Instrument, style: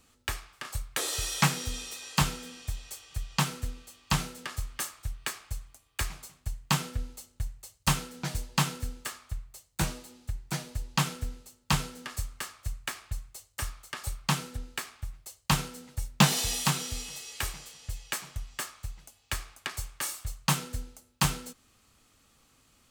drum kit, reggae